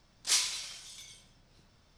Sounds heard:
shatter, glass